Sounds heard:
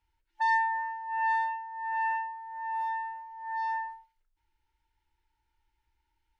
wind instrument and woodwind instrument, musical instrument, music